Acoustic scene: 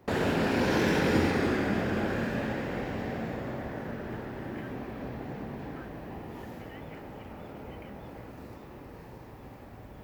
residential area